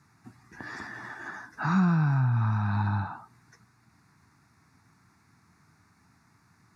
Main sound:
sigh